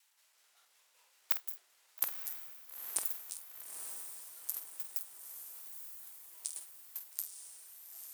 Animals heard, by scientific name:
Phaneroptera falcata